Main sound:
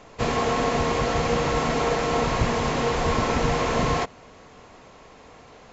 fan